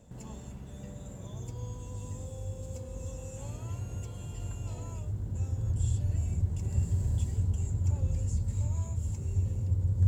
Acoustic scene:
car